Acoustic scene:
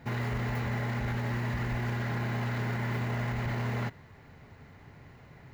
kitchen